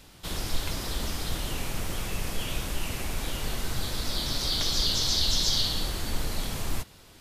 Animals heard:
Ovenbird, Scarlet Tanager